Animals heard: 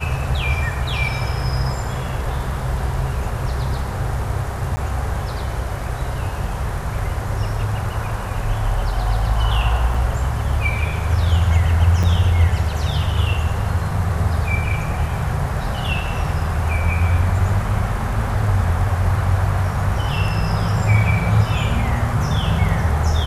Baltimore Oriole, Northern Cardinal, Northern Flicker, Song Sparrow